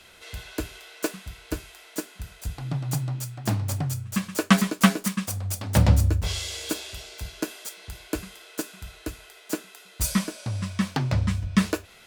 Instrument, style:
drum kit, latin